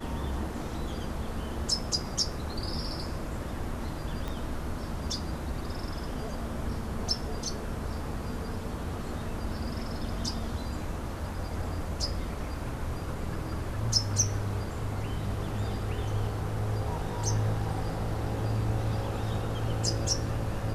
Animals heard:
Rufous-capped Warbler